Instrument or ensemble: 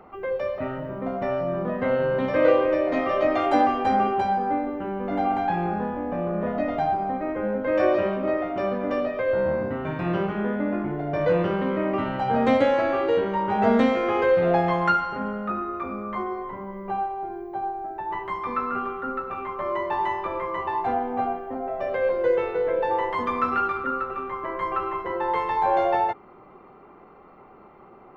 solo piano